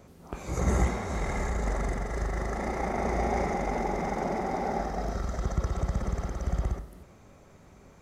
Soft Growl 1
A soft, rumbling creature growl.
beast, beasts, creature, creatures, creepy, growl, growls, horror, monster, scary